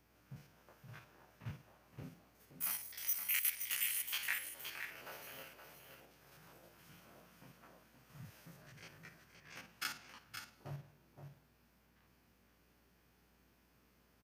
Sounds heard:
door open close, footsteps, keychain